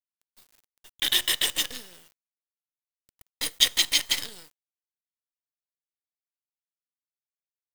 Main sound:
throat clearing